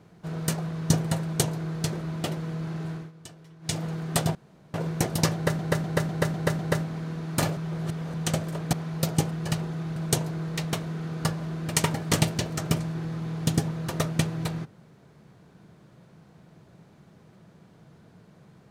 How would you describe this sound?
Popcorn popping in a microwave.